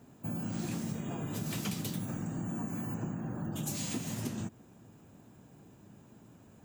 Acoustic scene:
bus